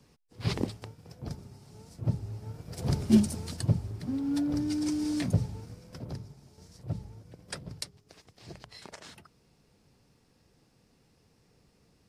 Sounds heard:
car, motor vehicle (road), vehicle